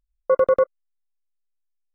4 beeps. Model 2
beep, futuristic, gui